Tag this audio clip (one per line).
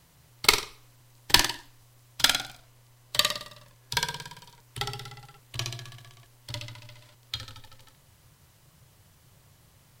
Weird
Noise
Recording